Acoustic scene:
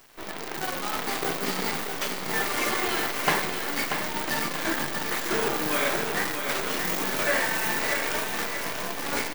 cafe